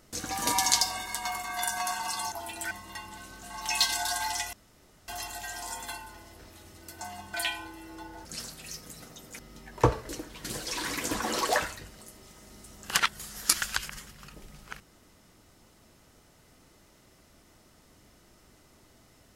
Water onto frying pan
A strange sound giving the sense of spireling all falling.
Frying, fi, Pan, SFX, Sci, Kitchen, Water